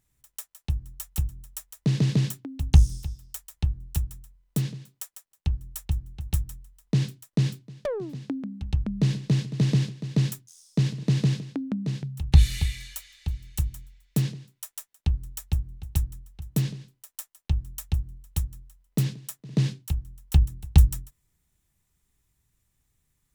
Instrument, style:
drum kit, hiphop